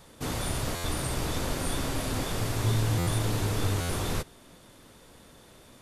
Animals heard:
Chestnut-capped Brushfinch